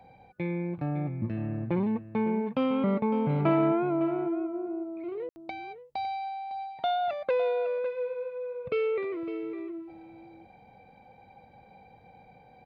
a high e which is low
starting out on the high E then go to the low E, sort of a laid back type of lick, clean tones